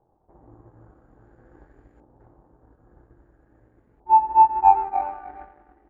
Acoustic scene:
elevator